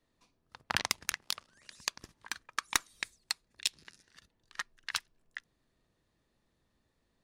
En Drink Crushed
Crushing a tall energy drink cans slowly by hand.